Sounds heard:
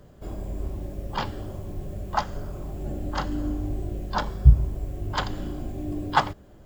clock, mechanisms